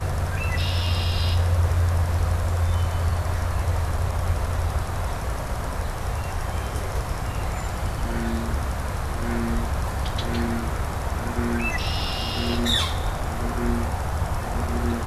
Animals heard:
Northern Flicker, Red-winged Blackbird